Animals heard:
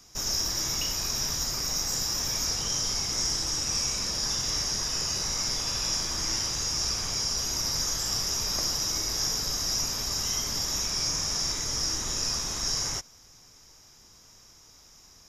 Hauxwell's Thrush